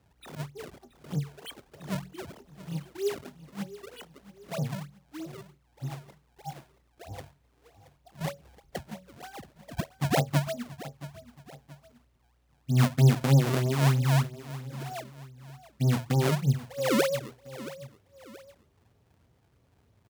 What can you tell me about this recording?
window cleaning
The squeaky sound while cleaning glass. This file is first with a soft cloth, then very squeaky with some foam cloth, then last very deep with a different type of soft cloth. Recorded with a Cold Gold contact mic into a Zoom H4.
mirror, wipe, request, contact, squeak, life, foley, glass, cleaning